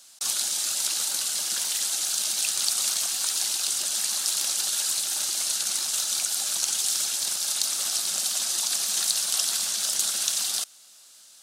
Small stream, fast rippling water in the woods summertime